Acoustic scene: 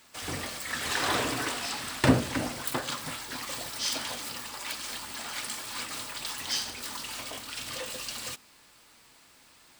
kitchen